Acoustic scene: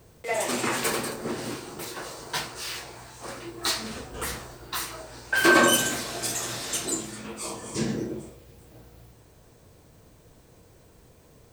elevator